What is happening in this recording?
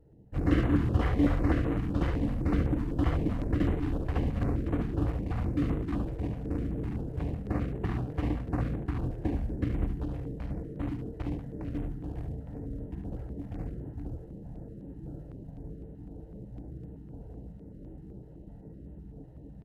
field-recording old washing machine